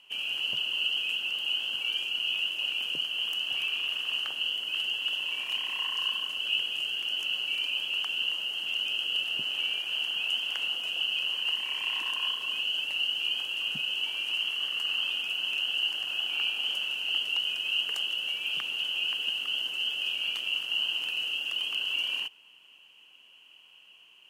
forest ambiance chepachet spring night 1
(1 of 2) Nighttime in rural western Rhode Island, USA, near Chepachet. Early spring. Chorus of various species of frogs, crickets (?). Light rain. In the distance, briefly, calls of some creature of the night: an owl or canine?
rain, springtime, crickets, rural, spring, rhode-island, night, new-england, frogs, forest